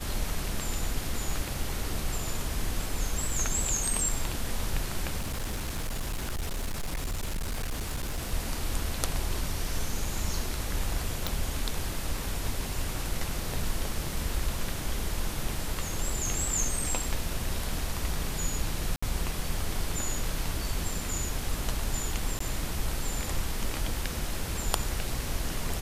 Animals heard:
Black-and-white Warbler, Brown Creeper, Northern Parula